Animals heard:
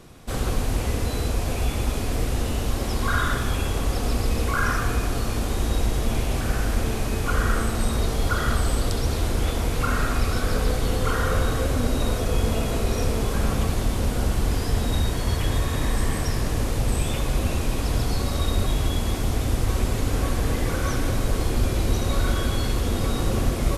Black-capped Chickadee, Red-bellied Woodpecker, unidentified bird